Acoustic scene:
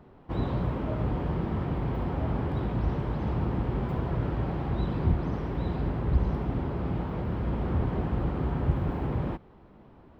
park